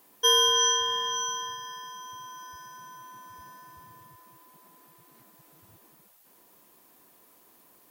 Soft wrench hit A#3
Recorded with DPA 4021.
A chrome wrench/spanner tuned to a A#3.
ring, percussive, Wrench, spanner, tonal, harmonics, hit, dissonant, high, metal, chrome